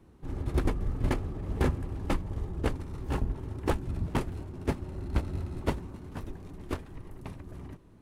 Pushing the cart
i recorded pushing a cart on pavement to edit into a stampede
daw, field-recording, made-of-rice